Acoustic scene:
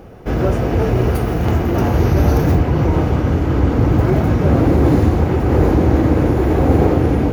subway